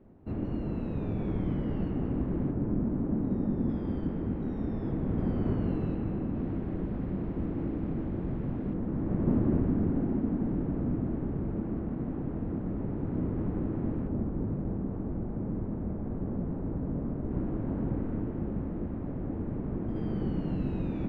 Far Ocean and Gulls
In Ableton's Operator instrument, I used a white noise oscillator with one Max for Live LFO modulating the LFO on the instrument, another MfL LFO modding the frequency cut off of its LPF and another LFO mapped to that same filter's resonance to emulate ocean waves and wind. All LFO depths are pretty shallow and set to random for a natural sound. The birds were an additional high frequency Saw Wave oscillator with a slow downward Saw Wave LFO with a HPF with a mid-range cutoff and slightly above midrange resonance. Everything was put through a Convolution Reverb in the end.
Ableton, beach, birds, coast, LFO, ocean, sea, seaside, shore, surf, synthesis, water, wave, waves, wind